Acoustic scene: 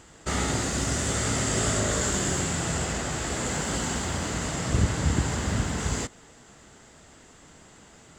street